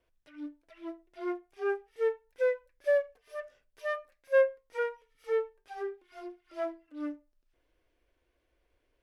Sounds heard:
wind instrument and woodwind instrument, musical instrument, music